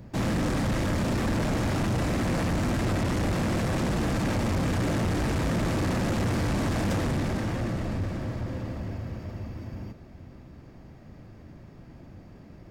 This is my kitchen stove exhaust fan, close miked.
Mic: Sennheiser MKH 416